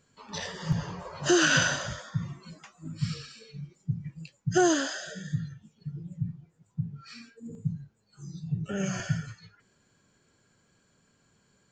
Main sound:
sigh